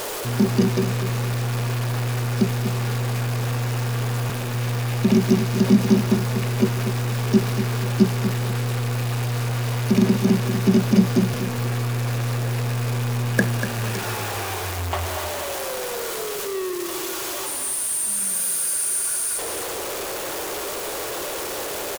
Samsung T166 - 7200rpm - FDB
A Samsung hard drive manufactured in 2007 close up; spin up, writing, spin down.
This drive has 3 platters.
(hd501lj)
motor, disk, hdd, drive, rattle, hard, machine